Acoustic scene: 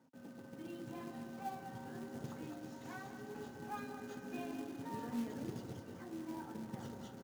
subway